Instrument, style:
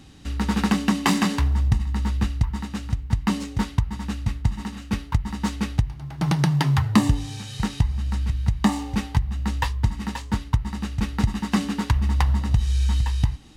drum kit, latin